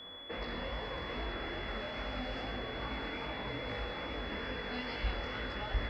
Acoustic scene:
subway station